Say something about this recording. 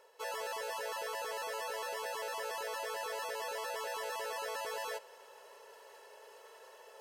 slot machine
j, tracker